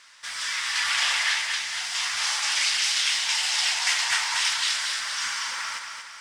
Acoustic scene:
restroom